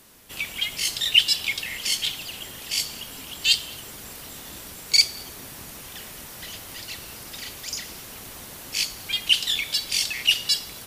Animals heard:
Fork-tailed Drongo, White-browed Sparrow-Weaver